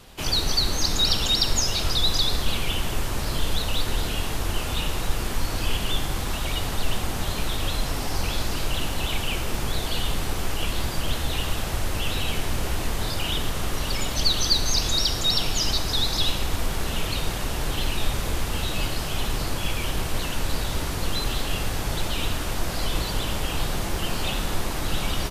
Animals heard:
Indigo Bunting, Red-eyed Vireo